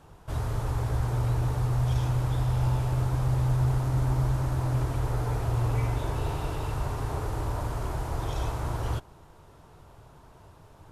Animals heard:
Common Grackle, Red-winged Blackbird